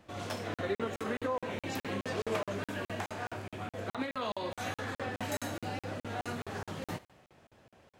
20091217.22.breakfast.bar
typical noisy bar ambiance at breakfast time, voices speaking in Spanish. noise of store blinds being raised manually. Recorded in Seville (Plaza de la Encarnacion) during the filming of the documentary 'El caracol y el laberinto' (The Snail and the labyrinth), directed by Wilson Osorio for Minimal Films. Olympus LS10 recorder internal mics
bar, voice